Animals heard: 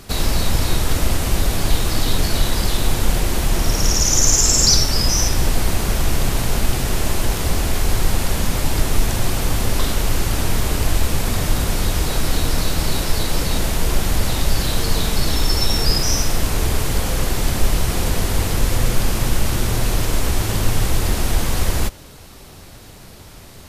Black-throated Green Warbler, Northern Parula, Ovenbird